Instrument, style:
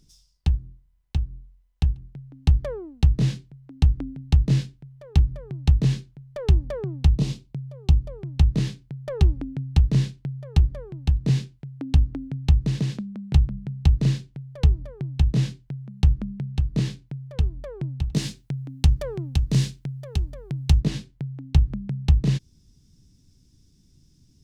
drum kit, rock